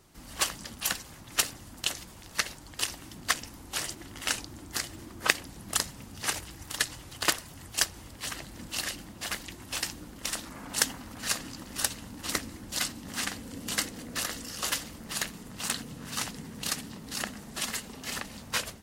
Footsteps, Muddy, A
Raw audio of footsteps in some squelchy mud. There is a distant firework going off around the 30 second mark.
An example of how you might credit is by putting this in the description/credits:
squelch, mud, footsteps, muddy, squidgy, step, foot, steps, footstep